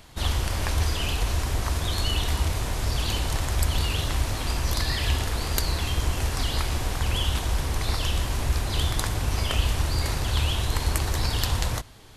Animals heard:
Eastern Wood-Pewee, Red-eyed Vireo